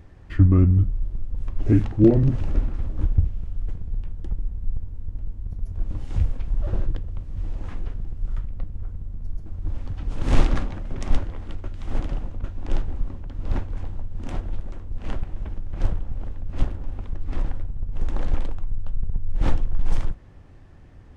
a plastic sheet being bent repeatedly but with some high frequencies eliminated